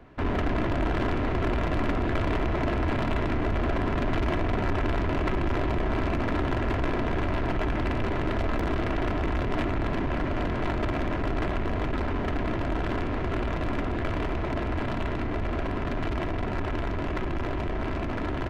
Space Shuttle Launch
I was fooling around with a brown noise, when suddenly I heard that distinctive, unmistakable rocket launch sound you hear in vintage footage. With a little more manipulation, I got this. Almost the real thing, but the highest quality!